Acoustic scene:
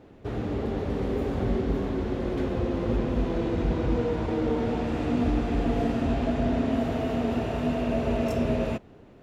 subway station